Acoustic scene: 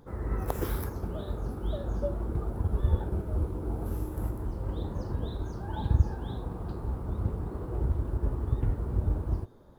residential area